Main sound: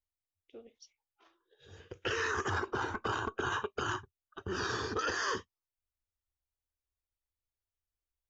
cough